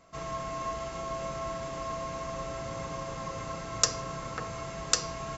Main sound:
valve